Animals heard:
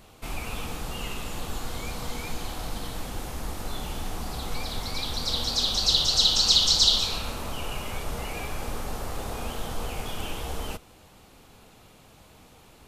American Robin, Black-and-white Warbler, Ovenbird, Red-eyed Vireo, Scarlet Tanager, Tufted Titmouse